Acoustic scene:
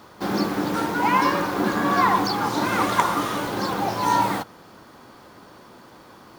residential area